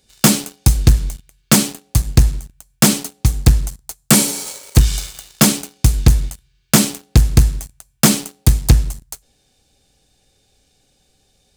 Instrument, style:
drum kit, rock